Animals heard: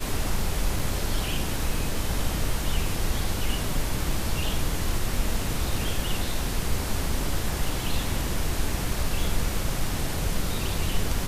Red-eyed Vireo